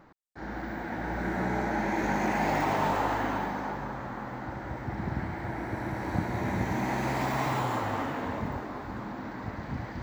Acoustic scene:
street